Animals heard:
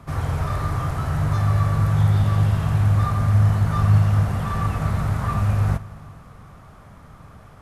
Canada Goose